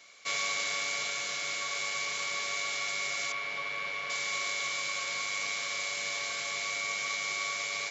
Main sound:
pump